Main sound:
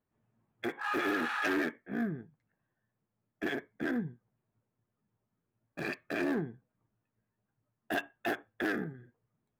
throat clearing